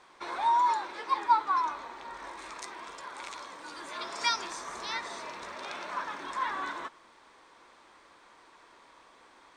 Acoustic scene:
park